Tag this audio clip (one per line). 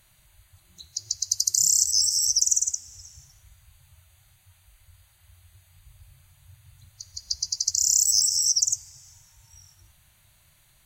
field-recording
nature
south-spain
birds